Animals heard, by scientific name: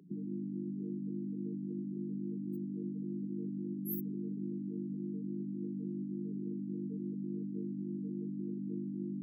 Pholidoptera macedonica